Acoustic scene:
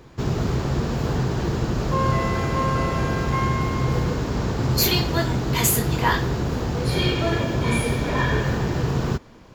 subway